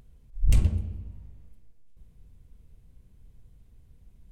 airy hit
door, hit